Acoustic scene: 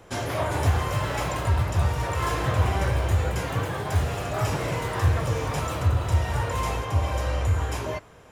cafe